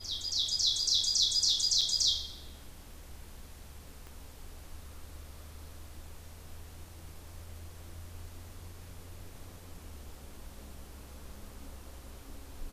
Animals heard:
Ovenbird